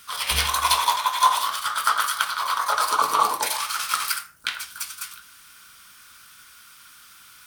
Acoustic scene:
restroom